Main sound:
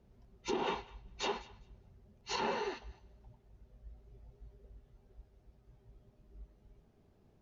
sniff